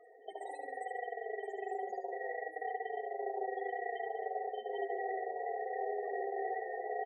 Spring Drum (1)
slow pull on spring using thumbnail
drumhead, spring-drum, spring